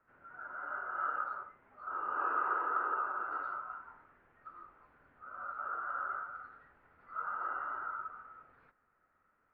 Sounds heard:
breathing, respiratory sounds